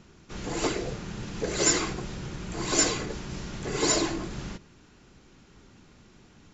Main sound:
slide rail